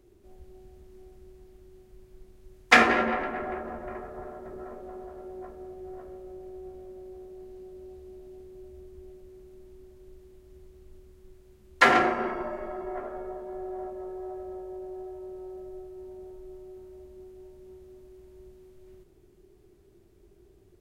Metal drying frame gong
Banging a drying frame in a bathroom to produce a metallic, "gong-like" sound.